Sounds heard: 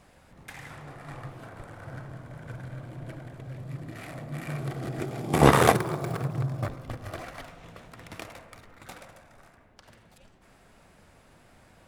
skateboard, vehicle